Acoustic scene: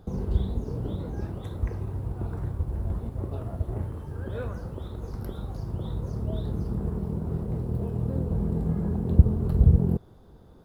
residential area